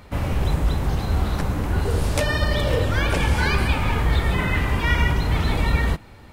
Atmosphere in the square yard between four buildings. Two of them 9 floors high and others 5 floors high. Sounds of children and trees on the wind and city noise and janitor sweeping leaves and creaking swings.
Recorded 2012-10-01 01:05 pm.